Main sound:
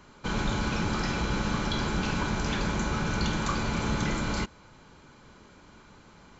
pump